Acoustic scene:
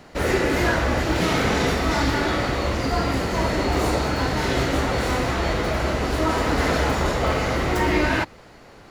restaurant